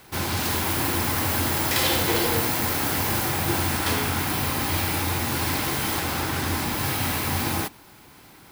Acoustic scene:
restaurant